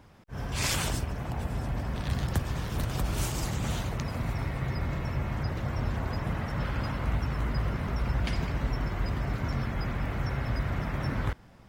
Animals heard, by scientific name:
Ornebius kanetataki